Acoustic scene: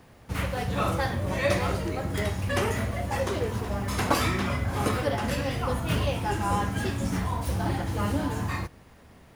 restaurant